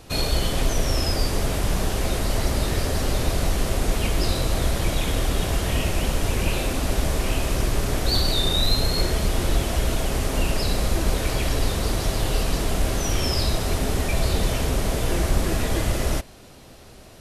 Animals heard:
Eastern Wood-Pewee, Red-winged Blackbird, unidentified bird